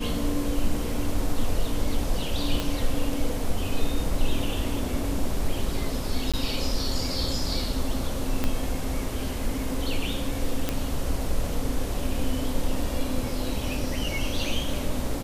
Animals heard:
Black-throated Blue Warbler, Ovenbird, Red-eyed Vireo, Rose-breasted Grosbeak